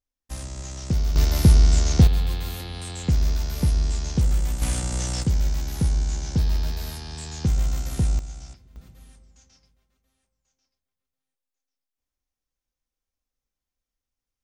2013 rave 110 bpm 1
1. part of the 2013 rave sample. Rave techno like instrumental loop